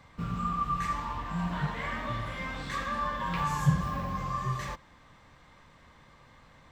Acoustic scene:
cafe